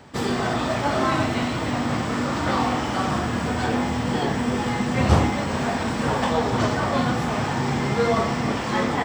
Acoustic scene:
cafe